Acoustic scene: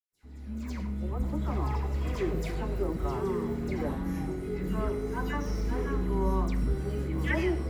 crowded indoor